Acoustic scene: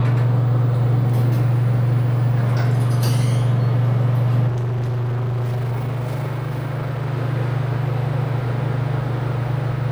elevator